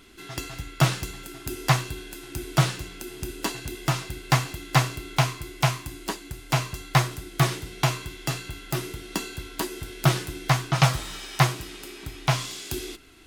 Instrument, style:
drum kit, rock